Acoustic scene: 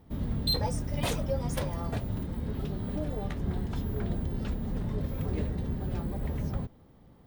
bus